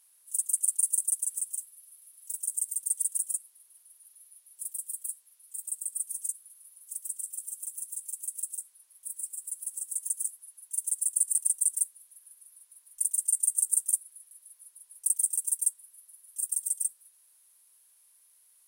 Very strong sounding grasshopper. When I rode home from work at 11 a.m. I heard a strong sounding grasshopper in a neighbor's busch I run into my house and picked up my recorder and mic and run out tried coming closest possible for good sound, but it was a little too close because the hopper become silent.
But this is recorded before that :)
Eqipment used;
Recorder Zoom H4n pro
Microphone Sennheiser shotgun MKE 600
Rycote Classic-softie windscreen
Software Wavelab
general-noise, grasshopper, insects, mke, garden, bushes, grasshoppers, forest, h4n, ambiance, nature, ambient, sennheiser, field-recording, ambience, 600, zoom, summer